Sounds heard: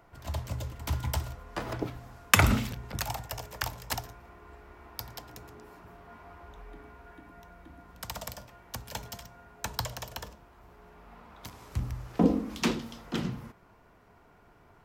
keyboard typing, window open close